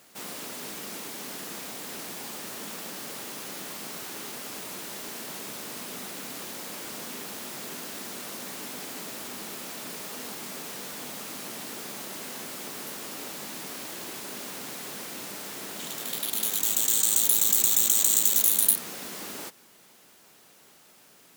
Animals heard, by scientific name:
Chorthippus biguttulus